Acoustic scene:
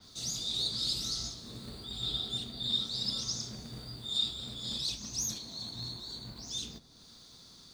park